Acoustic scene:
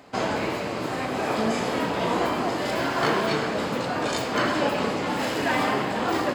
restaurant